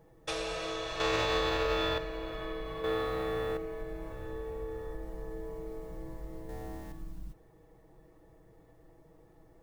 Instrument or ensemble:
clash cymbals